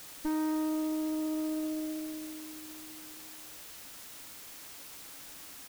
Sampling of my electro acoustic guitar Sherwood SH887 three octaves and five velocity levels
acoustic, multisample, guitar